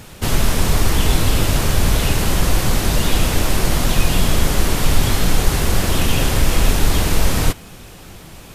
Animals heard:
Red-eyed Vireo